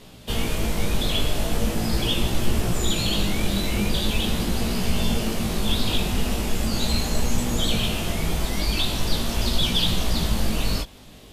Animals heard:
Black-and-white Warbler, Brown Creeper, Ovenbird, Red-eyed Vireo, Tufted Titmouse, Yellow-rumped Warbler